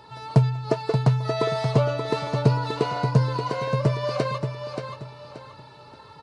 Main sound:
violin